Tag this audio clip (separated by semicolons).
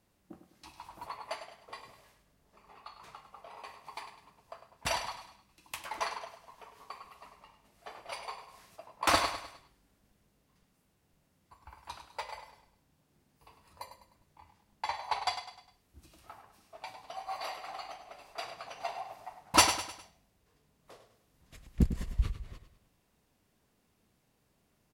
Field-recording; rattle; tea